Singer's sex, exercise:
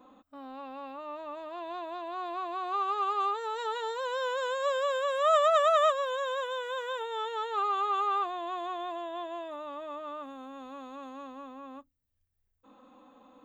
female, scales